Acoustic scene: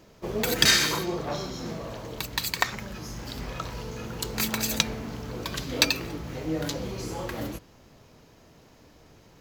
restaurant